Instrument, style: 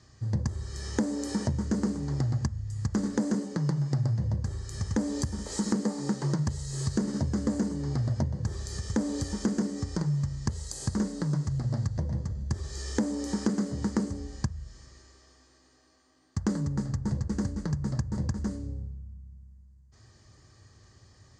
drum kit, rock